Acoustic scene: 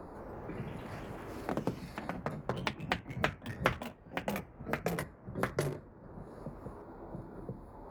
kitchen